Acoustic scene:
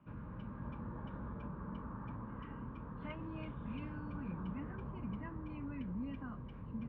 car